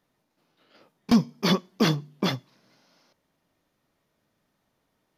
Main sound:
cough